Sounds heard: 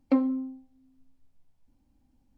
bowed string instrument, musical instrument, music